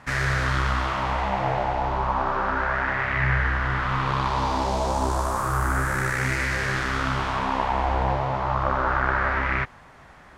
Riser 5 Flicker
Basic opening pad for a song. 150 bpm
synth, distortion